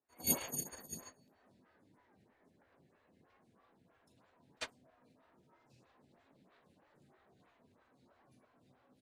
Dive Bomber Kids Carnival Ride
This is a carnival Merry Go Round giving rides without any music... so we hear the clanks and bangs of the metal ride going around and the chatter of nearby people, plus a bell, and the recorded sound effects of a kids' ride call the "Dive Bomber" right next door.
amusement, rides, carnival, voices, games, barker, people, field-recording, fair, midway, background, ambience, fun, kids